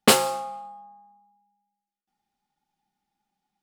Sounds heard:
snare drum, drum, percussion, musical instrument, music